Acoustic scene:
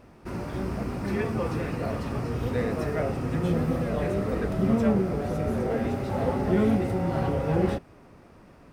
subway